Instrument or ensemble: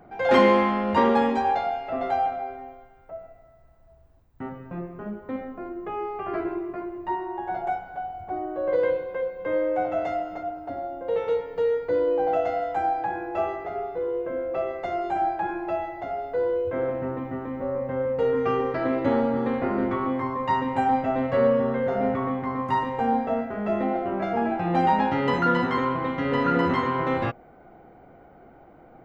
solo piano